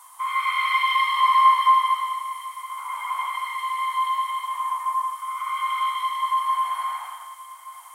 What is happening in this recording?
Ghostly C Note
A recording of a piano playing a C note, paulstretched into an ambient soundscape.
ambient, C, ghost, ghostly, note